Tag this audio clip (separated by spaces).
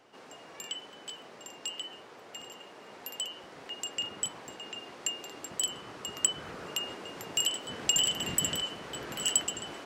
gusts chimes wind windchimes